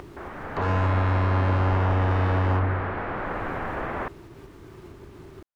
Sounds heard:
bowed string instrument, musical instrument, music